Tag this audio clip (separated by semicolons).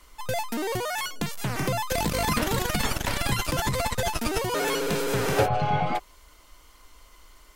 breakbeat; glitch; idm